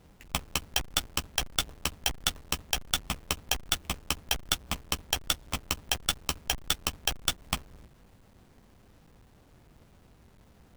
This sound is recorded by Philips GoGear Rage player.
There is not used real ratchet, but is replaced by something. I recorded the sound before year and don´t know, what i used. I maybe recall in time.